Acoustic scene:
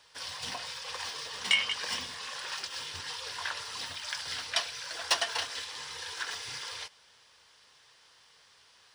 kitchen